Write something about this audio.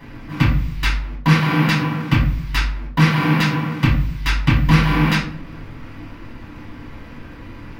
a very loud, dubstep inspired drum loop in 140bpm.